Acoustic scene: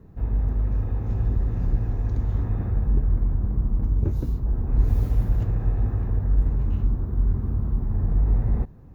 car